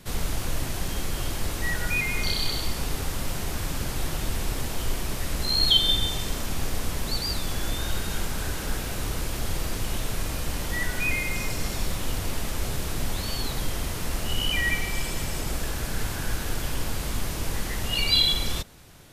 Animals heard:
American Crow, Eastern Wood pewee, Wood Thrush